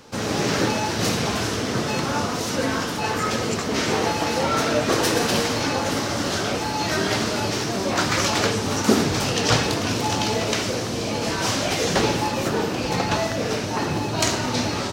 Supermarket-02-mono
the sound of a supermarket
babel, cashout, checkout, counter, german, indoor, supermarket, voices